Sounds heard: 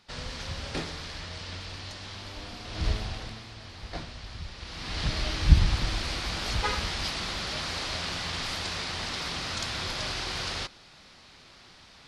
rain, water